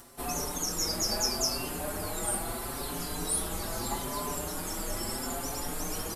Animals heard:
Common Tody-Flycatcher, Slate-throated Redstart